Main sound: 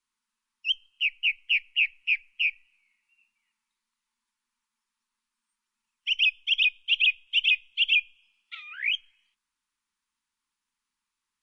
bird chirp